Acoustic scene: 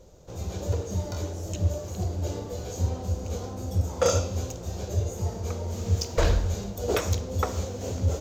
restaurant